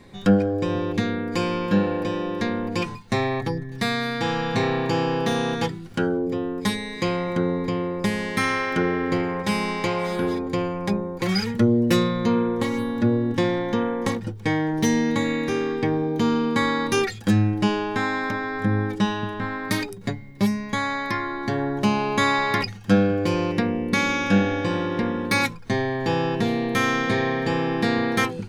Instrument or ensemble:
acoustic guitar